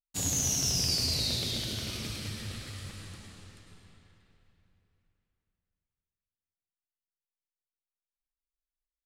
landing reverb
A landing effect obtained by using a Bicycle wheel
Requests about Original music or custom sound design packs
shuttle, space, moon, landing